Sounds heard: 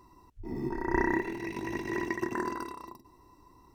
burping and eructation